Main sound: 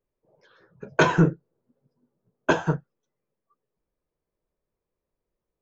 cough